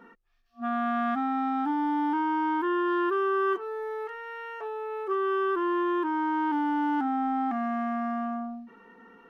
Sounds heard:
wind instrument and woodwind instrument, musical instrument, music